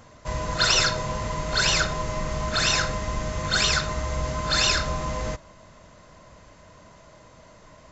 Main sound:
slide rail